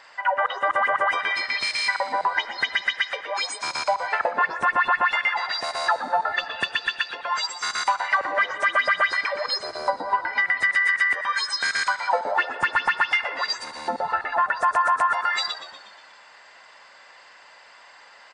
MA SFX RoboticMelody 2
Sound from pack: "Mobile Arcade"
100% FREE!
200 HQ SFX, and loops.
Best used for match3, platformer, runners.